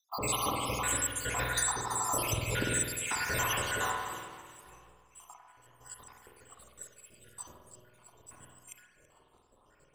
This is a recording of a Tibetian singing bowl being rubbed with a wooden rod until it starts ringing.